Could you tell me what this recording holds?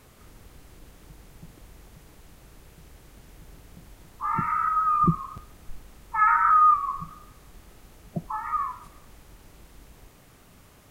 Cri strident et rauque d'un renard, au milieu d'une nuit fraîche de janvier. Saison des amours.
Les commentaires sont aussi les bienvenus :-)
The shrill, hoarse cry of a fox, in the middle of a chilly January night. Love season.
Want to support this sound project?
Many many thanks
animal, cry, field-recording, foret, fox, french, nuit, plainte, renard